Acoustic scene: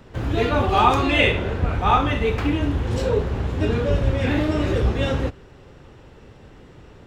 restaurant